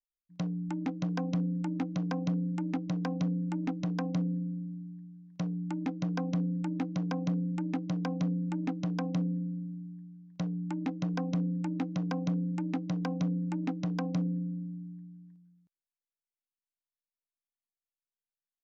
maadal-solution-jhyaaure
Maadal beats played at 96 bpm with the following sequence: dhing, silence, taang, taak, dhing, naa. 4 times repetitions in 32/16 time signature. It probably matches with Jhyaaure beats, by name.
maadal, Jhyaaure, beats